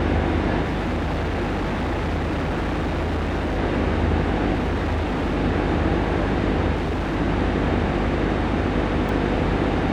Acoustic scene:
subway